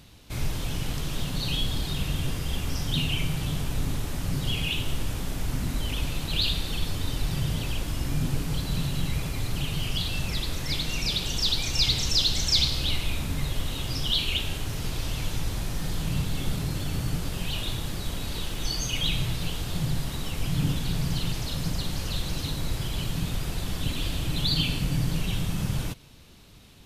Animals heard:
Eastern Wood pewee, Ovenbird, Red-eyed Vireo, Rose-breasted Grosbeak, Veery, Winter Wren